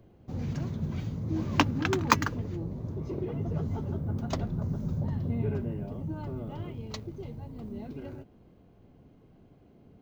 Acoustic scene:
car